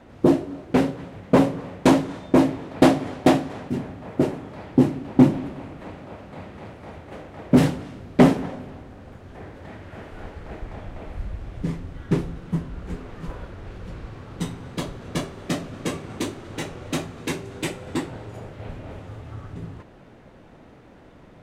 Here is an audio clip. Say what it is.
Building Restoration Work in Progress 01
building, restoration, working